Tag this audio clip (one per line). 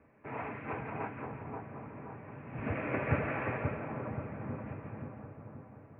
Rough
Sand
Sandpaper
Texture